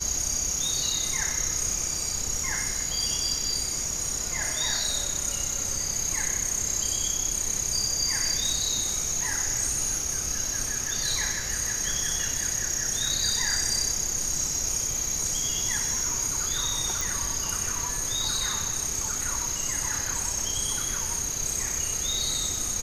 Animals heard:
Barred Forest-Falcon, Buff-throated Woodcreeper, Piratic Flycatcher, Thrush-like Wren